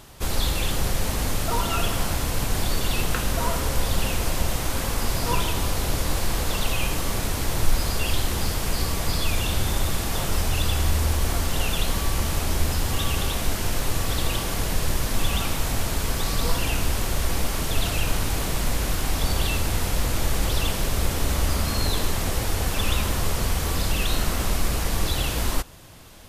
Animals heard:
Canada Geese, Red-eyed Vireo, Song Sparrow